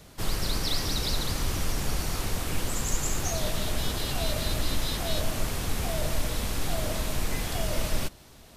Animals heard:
Black-capped Chickadee, Chestnut-sided Warbler, Ovenbird, Wood Thrush, Yellow-billed Cuckoo